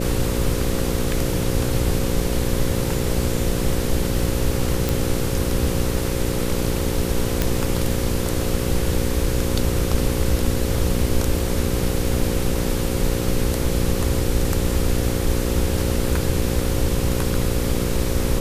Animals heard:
Blackburnian Warbler